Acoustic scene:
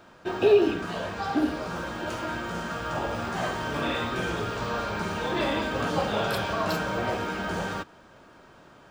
cafe